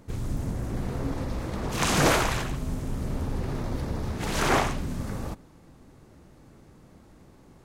Water wave Beach Field-recording
Recorded Tascam DR-05X
Edited: Adobe + FXs + Mastered